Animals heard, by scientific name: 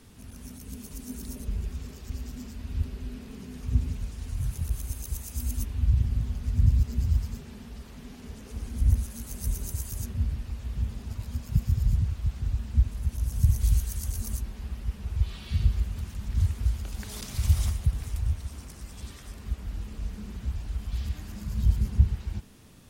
Pseudochorthippus parallelus